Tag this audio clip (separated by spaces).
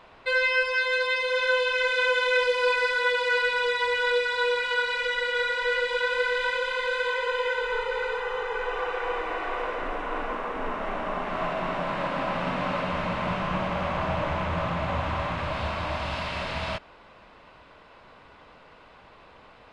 door stretched-sound eerie scary squeak drone processed unsettling artificial horror stretched long